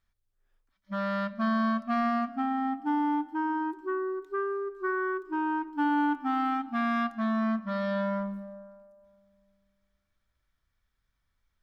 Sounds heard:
wind instrument and woodwind instrument, musical instrument, music